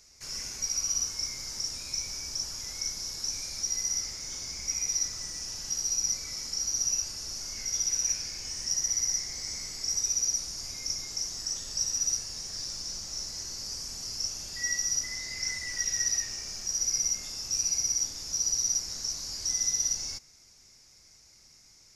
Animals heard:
Black-faced Antthrush, Buff-breasted Wren, Hauxwell's Thrush, Plumbeous Antbird, Thrush-like Wren